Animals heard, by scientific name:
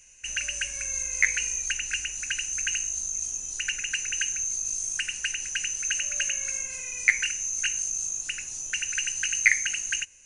Leptodactylus podicipinus, Physalaemus albonotatus, Pithecopus azureus